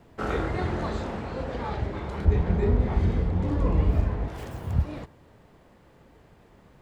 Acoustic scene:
residential area